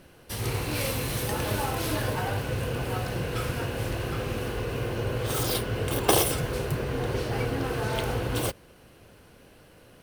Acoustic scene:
restaurant